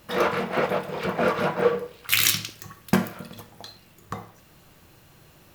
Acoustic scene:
restroom